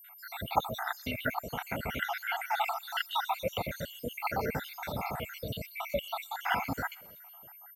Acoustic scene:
park